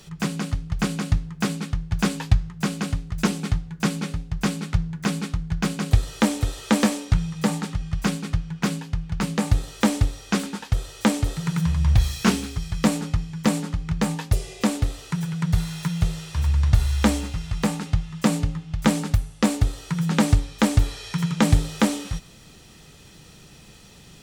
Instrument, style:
drum kit, rock